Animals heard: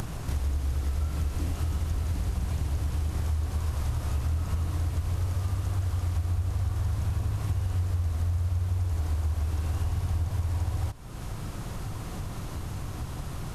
Canada Goose